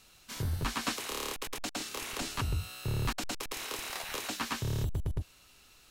Glitch Drums 004
Drums, Glitch, Loop, Sample